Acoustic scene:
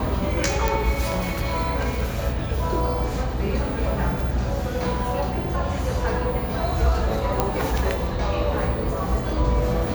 cafe